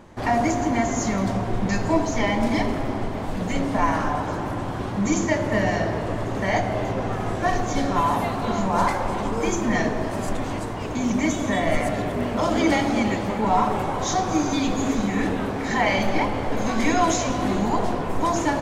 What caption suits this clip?
Mono recording of an announcement plus some ambience at the train station Gare du Nord in Paris. I recorded this on a wednesday afternoon in April. The recording was done with a Sennheiser ME64 mono mic and a Fostex FR-2 field recorder.